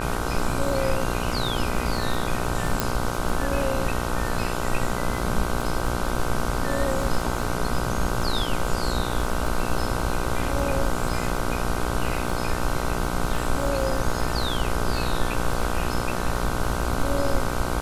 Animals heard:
Rufous-collared Sparrow, unidentified bird